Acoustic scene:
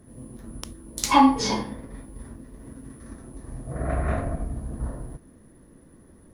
elevator